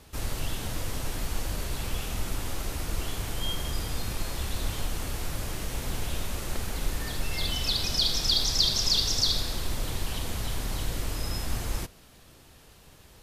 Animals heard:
Blue-headed Vireo, Hermit Thrush, Ovenbird